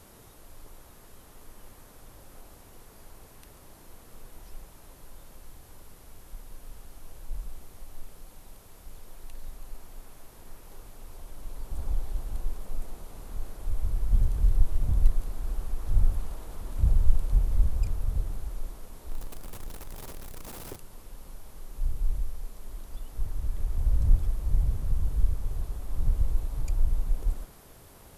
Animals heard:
House Finch